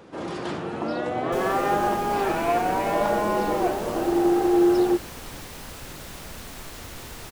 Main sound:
cow moo